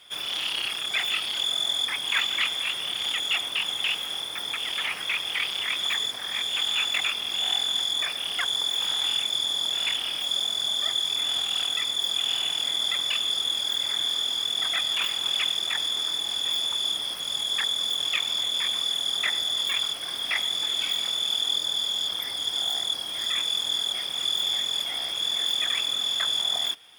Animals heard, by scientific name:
Oecanthus pellucens